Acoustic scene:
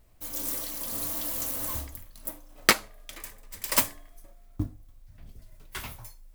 kitchen